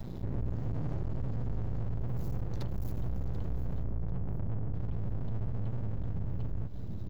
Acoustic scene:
car